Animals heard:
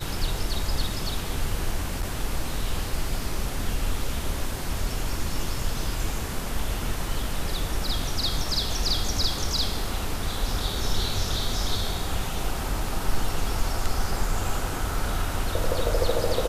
Blackburnian Warbler, Ovenbird, Pileated Woodpecker